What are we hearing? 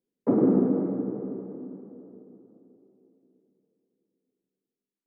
A stab sound that has been put through a reverb unit in logic.
stab, Free, synthesiser, synthesised, Atmosphere